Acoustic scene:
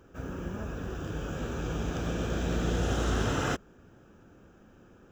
residential area